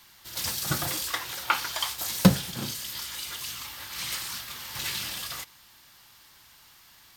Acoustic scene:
kitchen